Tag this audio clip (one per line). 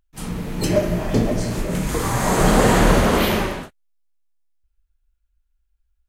arrive
building
close
lift
machine
move
open